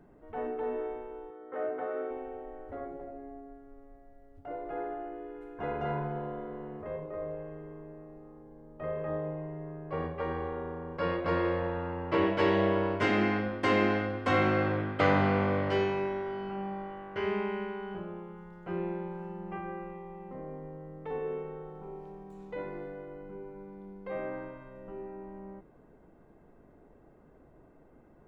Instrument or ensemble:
solo piano